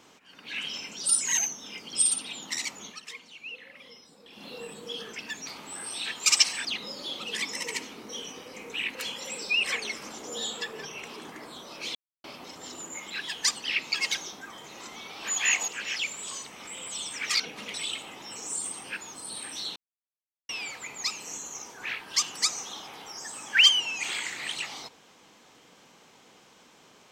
These birds were recorded on the morning (around 7.00am) of 24th September 2017 in the middle of a housing estate. They were on or flying between the houses. I think there is also a woodpigeon in the background at one point.
The recording was made using a Sennheiser ME66/K6 attached to an Olympus LS-14 and some basic editing was done with Audacity. There is some road noise, which has been reduced using Ocenaudio.
birds, starlings, starling, field-recording